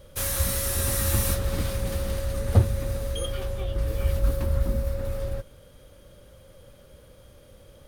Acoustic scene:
bus